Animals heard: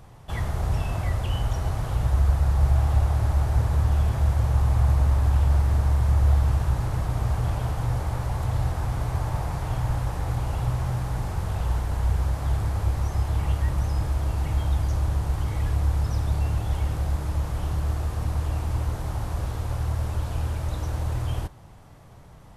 Gray Catbird